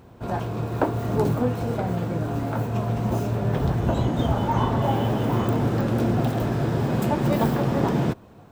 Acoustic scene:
subway station